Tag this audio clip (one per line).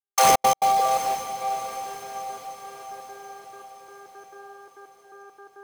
fresh
cute
game
sound
finish
pong
pop
ping
se
sign
click
decide